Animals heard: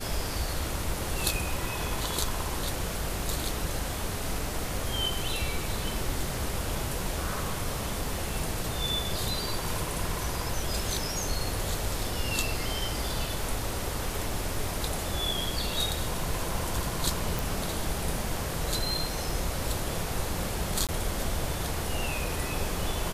Common Raven, Hermit Thrush, Hermit Warbler, Orange-crowned Warbler